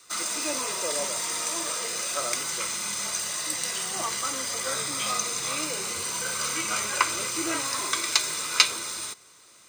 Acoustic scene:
restaurant